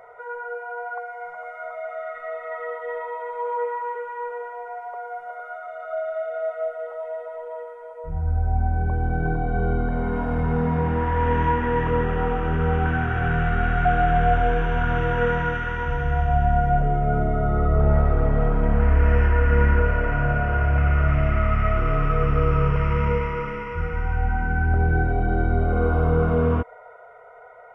sci-fi music created for various purposes. Created with a syntheziser and recorded with MagiX studios.